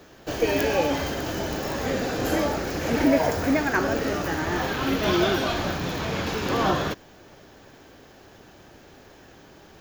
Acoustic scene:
restaurant